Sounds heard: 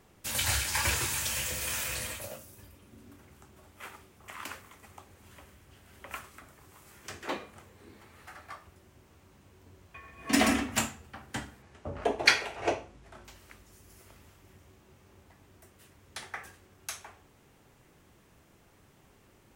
footsteps, microwave, running water